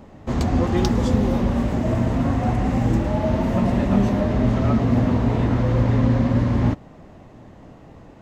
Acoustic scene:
subway